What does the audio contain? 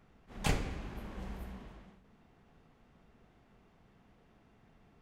Car door bang 2
Sound of closing a car door in big car park (noisy and reverberant ambience).